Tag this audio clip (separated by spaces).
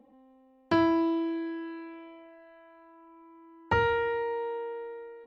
aural sixth pentacle symmetry